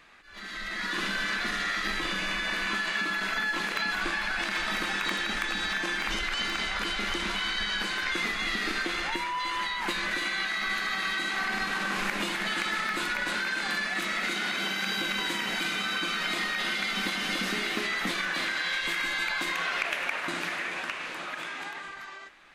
Castellers Pl Ajuntament
This sound recorded with an Olympus WS-550M is the sound of the ambient during a human castle in the main square of Figueres-
castle, flutes, folk, human